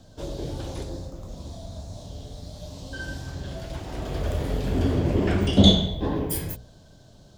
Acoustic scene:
elevator